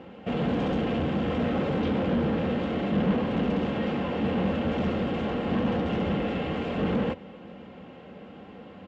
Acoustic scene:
subway